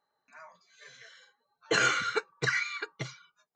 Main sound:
cough